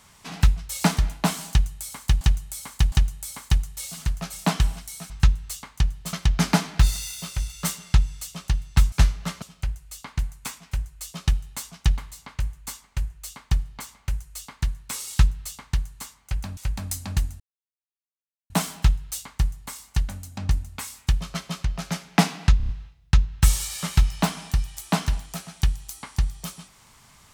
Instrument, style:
drum kit, afrocuban